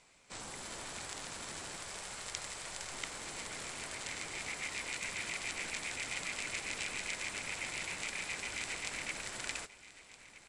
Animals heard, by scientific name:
Platycleis intermedia